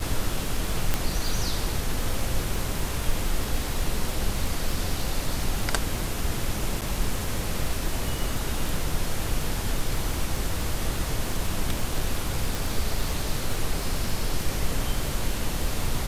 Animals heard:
Chestnut-sided Warbler, Hermit Thrush, Ovenbird